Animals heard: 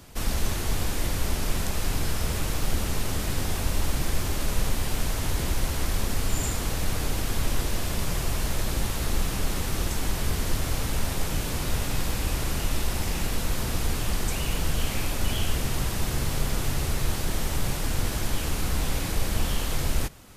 Black-throated Green Warbler, Brown Creeper, Scarlet Tanager